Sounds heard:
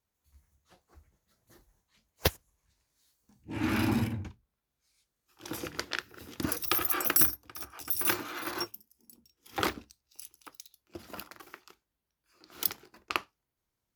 footsteps, keychain, wardrobe drawer open close